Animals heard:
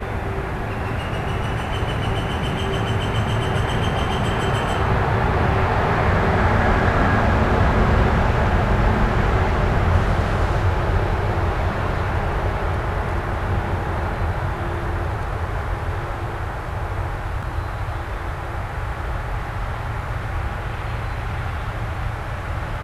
Black-capped Chickadee, Northern Flicker